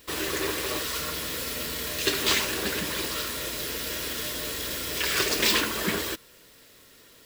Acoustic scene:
kitchen